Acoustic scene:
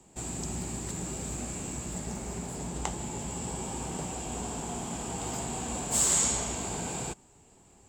subway